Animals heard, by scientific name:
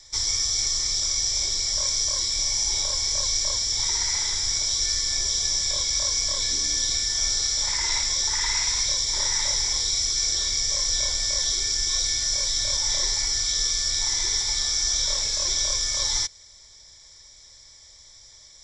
Boana albopunctata, Boana lundii, Dendropsophus cruzi, Physalaemus marmoratus